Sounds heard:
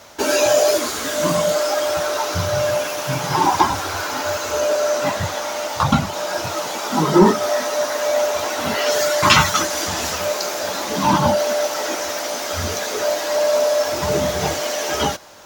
vacuum cleaner